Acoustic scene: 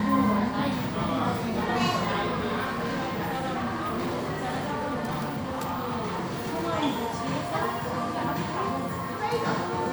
crowded indoor